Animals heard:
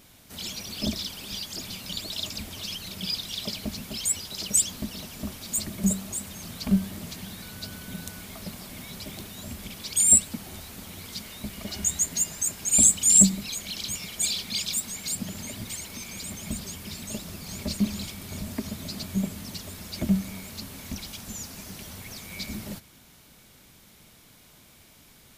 Red-cheeked Cordonbleu, White-browed Sparrow-Weaver